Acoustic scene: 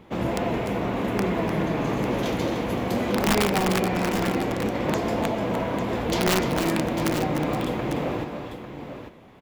cafe